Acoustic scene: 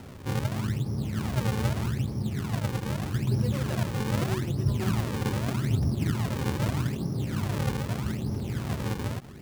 car